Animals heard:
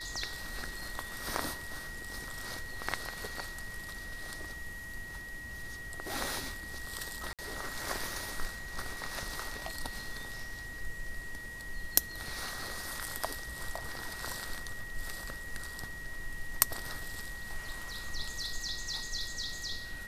Black-throated Green Warbler, Ovenbird, Yellow-rumped Warbler